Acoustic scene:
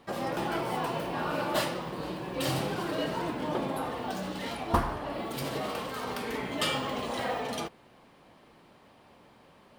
cafe